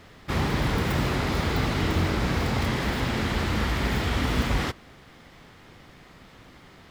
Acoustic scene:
street